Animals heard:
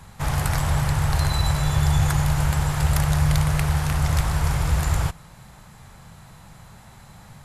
Black-capped Chickadee